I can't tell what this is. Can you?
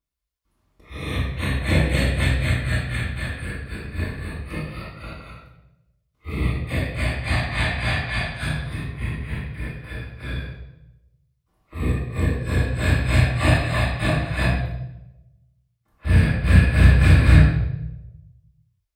Monstrous Laugh 2
Some horror sounds I recorded.
Thanks very much. I hope you can make use of these :)
scary, ghost-laugh, ghost, evil-laughing, disturbing, laughing, creepy, haunting, evil, horror, laugh, horror-laugh, scary-laugh